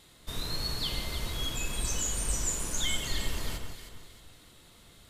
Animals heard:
Blackburnian Warbler, Blue-headed Vireo, Eastern Wood pewee, Hermit Thrush, Wood Thrush